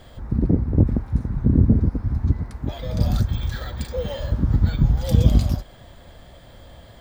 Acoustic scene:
residential area